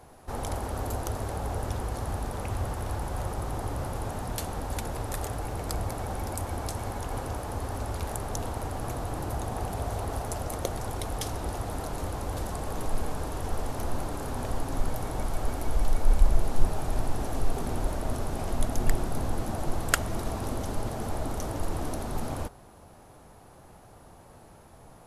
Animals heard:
White-breasted Nuthatch